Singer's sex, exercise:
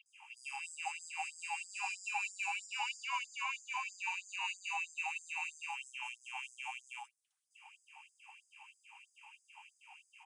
male, arpeggios